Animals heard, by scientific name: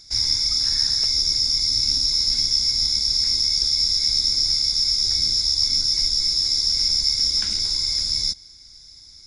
Boana albopunctata